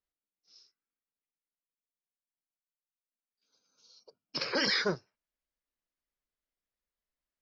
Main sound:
cough